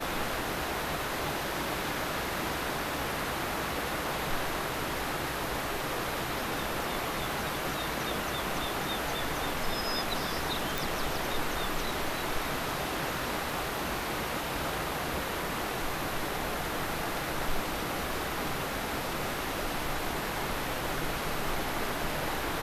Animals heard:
American Pipit, White-crowned Sparrow